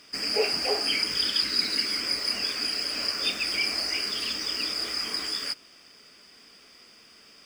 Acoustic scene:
park